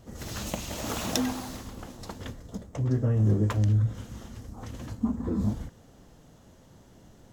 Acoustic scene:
elevator